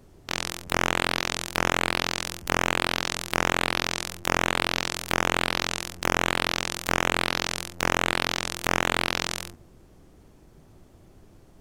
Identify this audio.
These clips are buzzing type audio noise.
Various rhythmic attributes are used to make them unique and original.
Square and Triangle filters were used to create all of the Buzz!
Get a BUZZ!
Artificial, Buzz, Buzzing, Factory, Industrial, Machine, Machinery, Noise